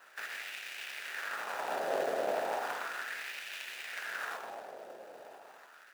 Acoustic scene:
cafe